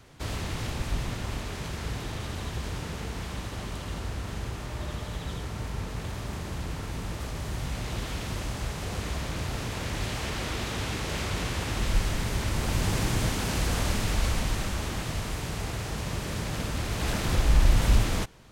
strong wind and that helicopter
The "strong wind" recording turned out to be one of a helicopter flying over. Sennheiser MKH60 microphones, Wendt X2 preamp into PCM-D50.